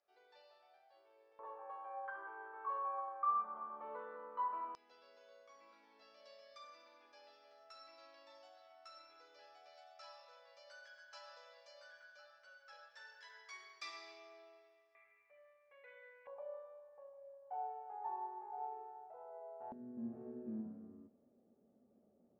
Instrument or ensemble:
solo piano